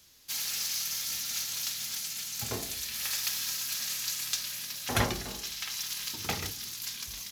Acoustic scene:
kitchen